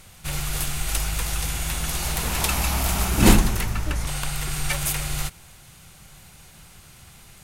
Soundscape made by Amaryllis from Medonk (12 year). She lives on a boat in Mendonk and recorded sound from her environment. She mixed them in Ableton and made a ring-tone!